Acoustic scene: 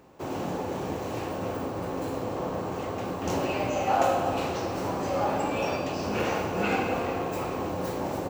subway station